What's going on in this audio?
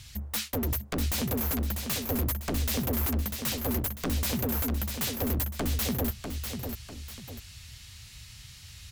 TR-606 (Modified) - Series 1 - Beat 06
Beats recorded from my modified Roland TR-606 analog drummachine
Electronic, Analog, Drum, Beats